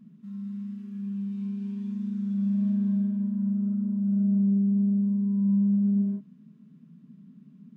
A reel of bowed cymbal sounds for the Morphagene.